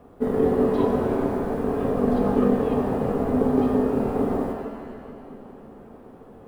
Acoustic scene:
residential area